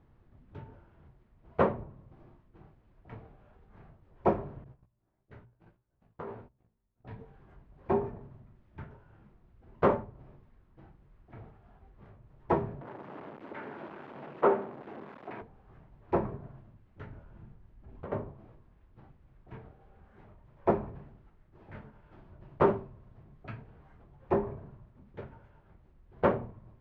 0359 Water mill
Water mill inside a traditional house at Gyeongbokgung Palace.
20120711